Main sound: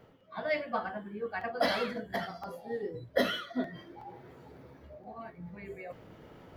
cough